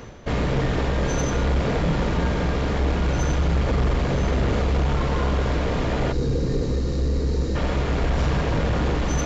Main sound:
fan